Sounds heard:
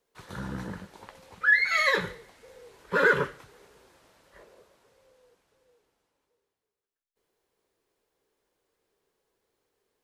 livestock and farm animals and working animals, animal